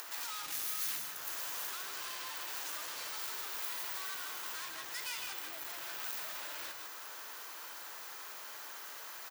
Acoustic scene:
residential area